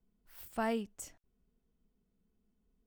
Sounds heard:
female speech and woman speaking, speech, human voice